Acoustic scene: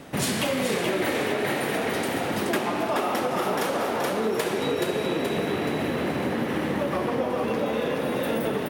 subway station